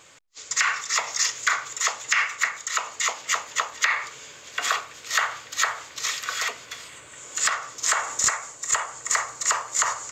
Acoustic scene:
kitchen